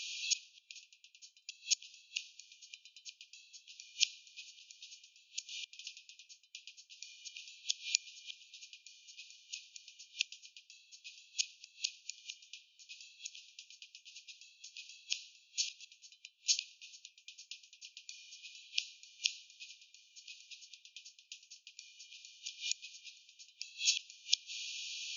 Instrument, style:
drum kit, latin